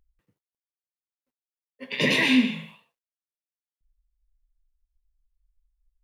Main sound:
throat clearing